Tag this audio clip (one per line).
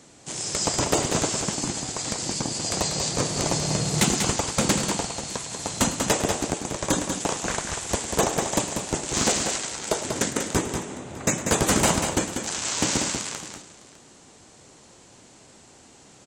aerial-repeaters
explosions
shells
whizzlers